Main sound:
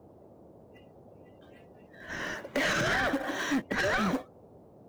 cough